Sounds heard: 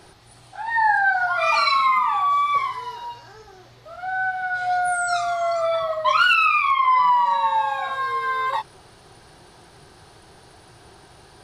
dog, domestic animals and pets, animal